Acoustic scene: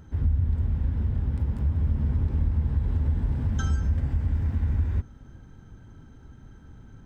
car